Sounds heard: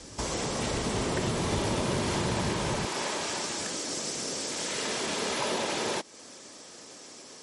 waves and surf, water, ocean